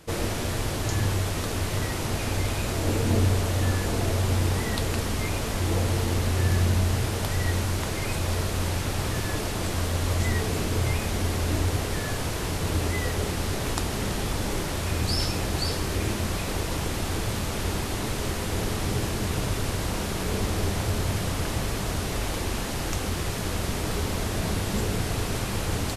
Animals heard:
Yellow-backed Oriole